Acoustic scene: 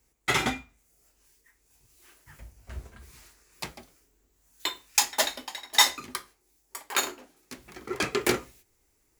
kitchen